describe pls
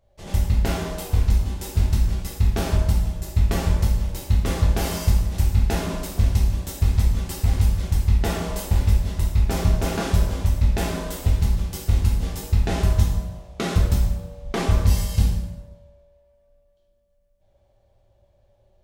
mLoops #7 95 BPM
A bunch of drum loops mixed with compression and EQ. Good for Hip-Hop.
BPM, Drum, Electronic, mLoops, EQ, Hop, Acoustic, Hip, Beats, Loop, Snickerdoodle, 150, Compressed